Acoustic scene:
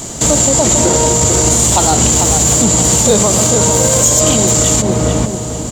cafe